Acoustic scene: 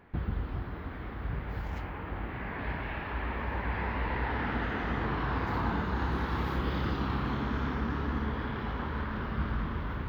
street